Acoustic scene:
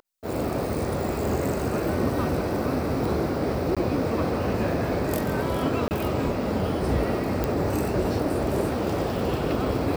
park